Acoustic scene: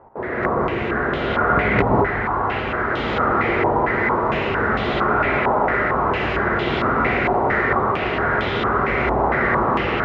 crowded indoor